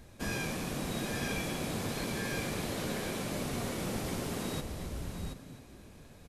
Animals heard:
Blue Jay